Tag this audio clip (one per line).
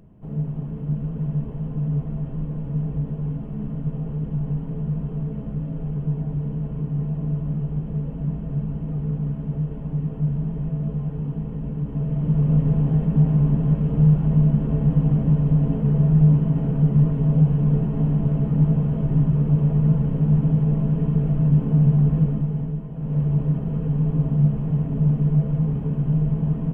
ambience
ambient
bath
bathroom
contact-mic
contact-mircorphone
geofon
lom
PCM-A10
recording
shower
sony
splash
spraying
toilet
water